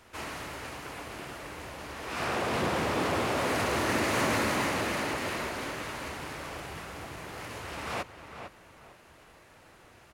Fieldrecording of waves on fjord from the
island of Bastoy.